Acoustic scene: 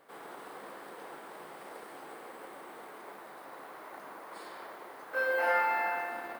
elevator